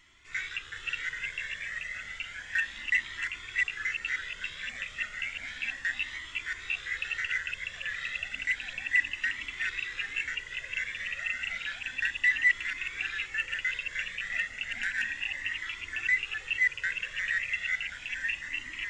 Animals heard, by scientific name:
Boana bischoffi, Leptodactylus latrans, Physalaemus cuvieri, Scinax perereca, Sphaenorhynchus surdus